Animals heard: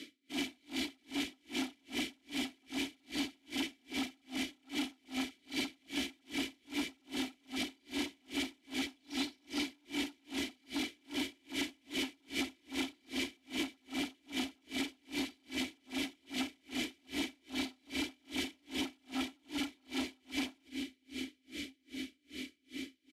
Hermit Thrush, Magnolia Warbler